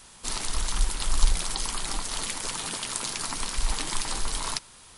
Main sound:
rain